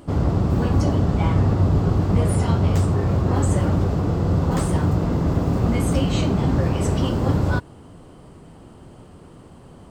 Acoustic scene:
subway